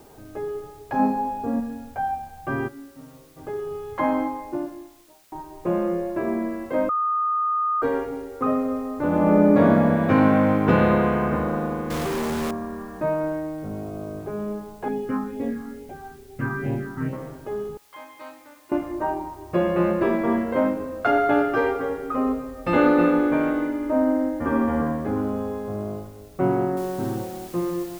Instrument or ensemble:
solo piano